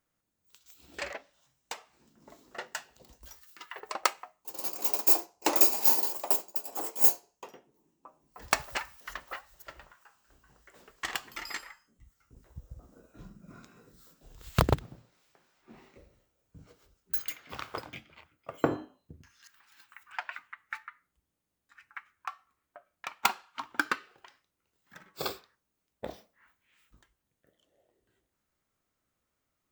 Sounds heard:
cutlery dishes, wardrobe drawer open close